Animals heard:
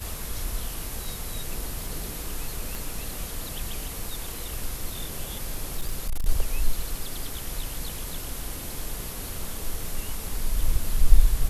Eurasian Skylark, Hawaii Amakihi, Iiwi